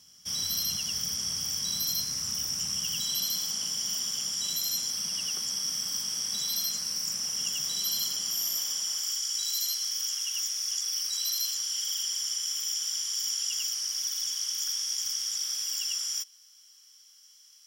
140930 night jungle nature ambience.Chiangmai Thailand. Cicades. Dogs (ORTF.SD664+CS3e)
ambiance, cicadas, dog, field-recording, nature, thailand